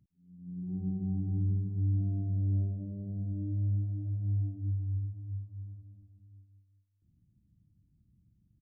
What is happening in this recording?
rnd moan31
ambient organic moan sound
ambience, ambient, atmosphere, dark, horror, moan, organic, outdoor, random